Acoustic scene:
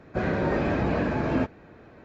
subway station